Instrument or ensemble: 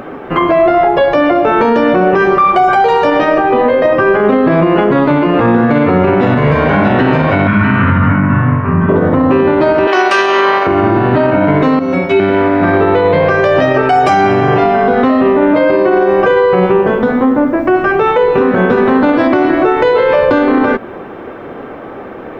solo piano